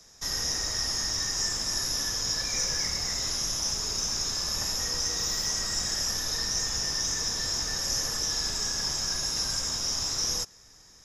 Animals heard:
Buff-throated Woodcreeper